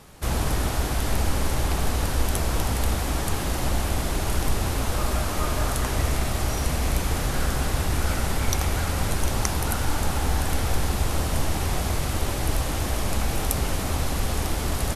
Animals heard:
American Crow, Canada Goose